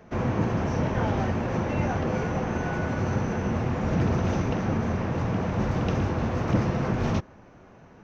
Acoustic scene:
bus